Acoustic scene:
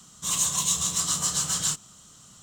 restroom